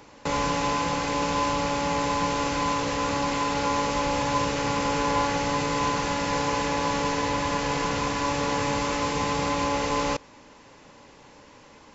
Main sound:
fan